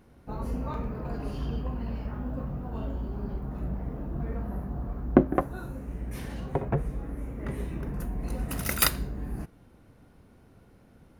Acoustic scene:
restaurant